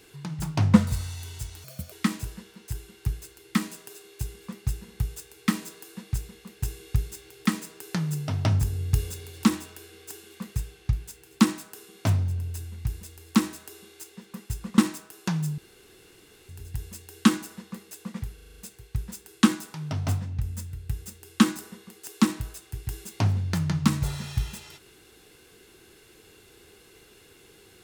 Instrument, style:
drum kit, afrocuban